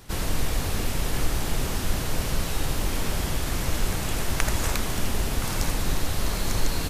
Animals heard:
Pine Warbler